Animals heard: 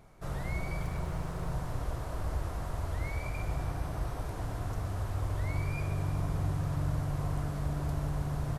Great Crested Flycatcher